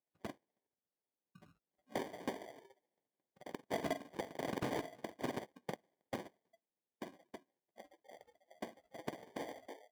Abbey Walk 1
Up and down creaking stairs and struggling to open an old wooden door with large, carved keys. Lots of natural acoustics and creaks.
Noirlac-Abbey, footsteps